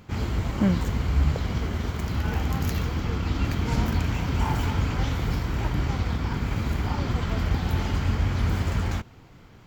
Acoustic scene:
park